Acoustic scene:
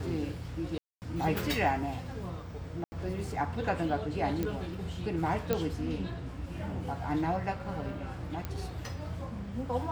restaurant